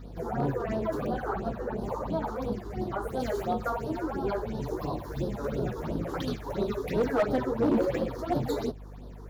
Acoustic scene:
crowded indoor